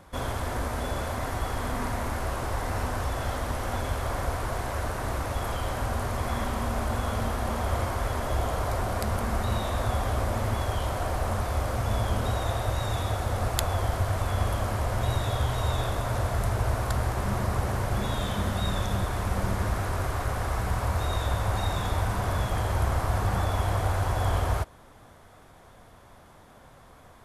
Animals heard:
Blue Jay